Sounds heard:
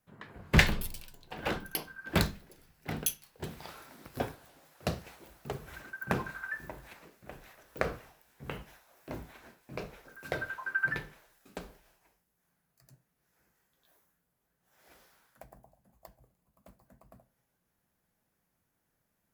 footsteps, keyboard typing, phone ringing, window open close